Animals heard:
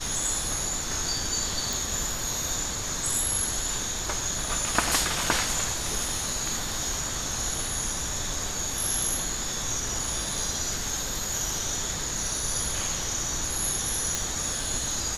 Tawny-bellied Screech-Owl